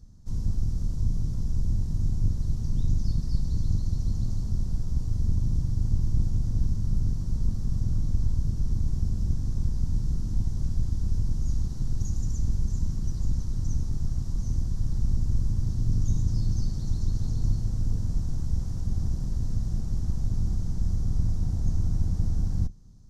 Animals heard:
American Goldfinch, Eastern Kingbird